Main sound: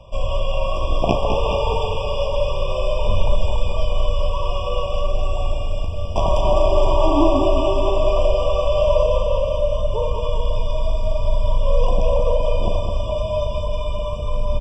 mosquito